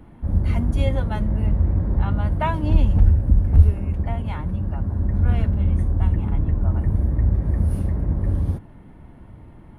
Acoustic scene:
car